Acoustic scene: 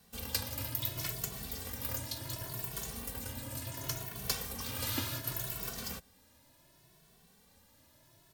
kitchen